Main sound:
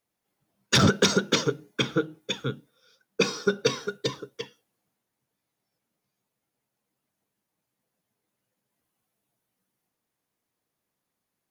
cough